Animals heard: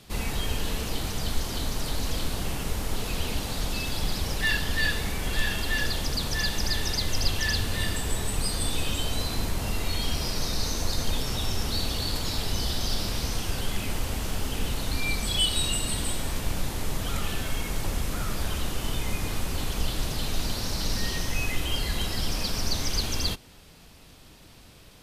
American Crow, Black-throated Blue Warbler, Blackpoll Warbler, Blue Jay, Chestnut-sided Warbler, Eastern Wood pewee, Hermit Thrush, Indigo Bunting, Ovenbird, Red-eyed Vireo, Wood Thrush